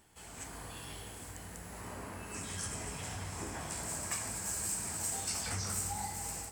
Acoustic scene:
elevator